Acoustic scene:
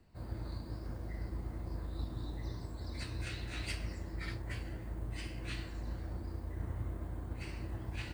park